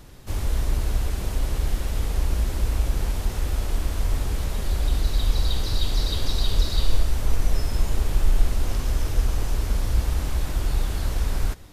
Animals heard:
Black-throated Green Warbler, Ovenbird